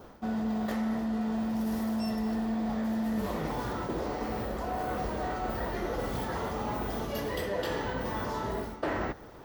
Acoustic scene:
cafe